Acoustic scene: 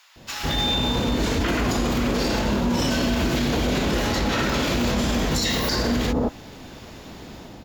restaurant